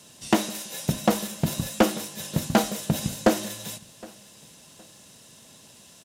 surf-loud-loop
A loop of a surf-like rock beat, with a somewhat open hi-hat
acoustic, drums, loop, real